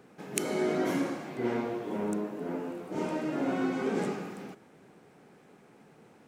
ljubljana bytheriver
I was walking by the Ljubljanica river, near the Butcher's bridge, in Ljubljana when I heard a band playing. They were in a boat going down the river. I approached to see and hear better.
walking, marching-band, river, ljubljana, field-recording